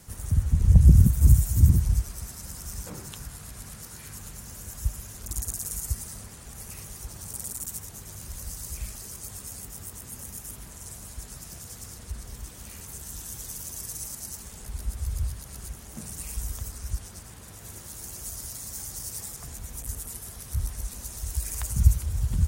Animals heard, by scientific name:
Pseudochorthippus parallelus